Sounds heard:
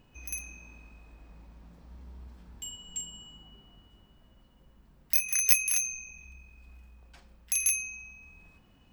bicycle bell, alarm, bicycle, vehicle, bell